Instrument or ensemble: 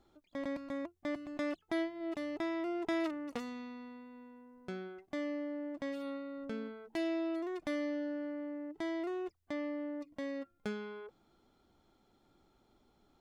acoustic guitar